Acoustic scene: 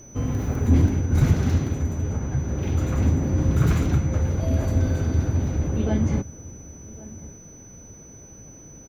bus